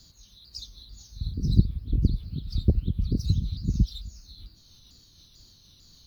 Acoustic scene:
park